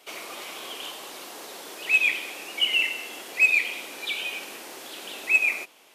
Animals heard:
American Robin, Black-throated Green Warbler, Red-eyed Vireo